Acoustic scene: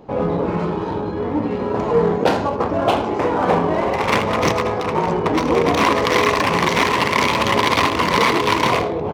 cafe